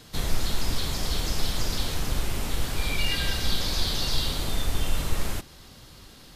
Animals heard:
Hermit Thrush, Ovenbird, Wood Thrush